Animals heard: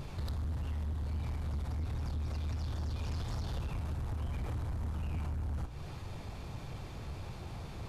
American Robin, Common Yellowthroat, Eastern Wood-Pewee, Ovenbird